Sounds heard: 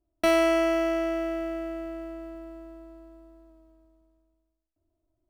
acoustic guitar, guitar, plucked string instrument, musical instrument, music